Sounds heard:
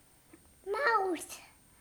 child speech and kid speaking, speech, human voice